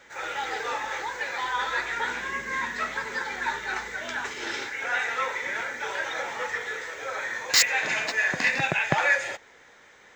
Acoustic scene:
crowded indoor